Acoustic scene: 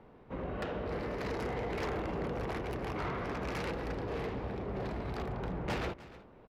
subway station